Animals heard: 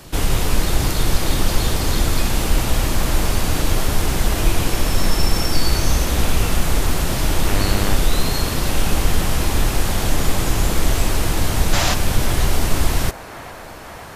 Black-throated Green Warbler, Blackburnian Warbler, Eastern Wood pewee, Ovenbird